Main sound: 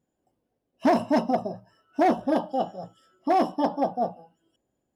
laughter